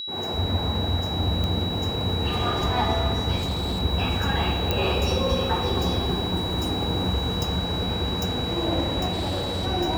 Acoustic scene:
subway station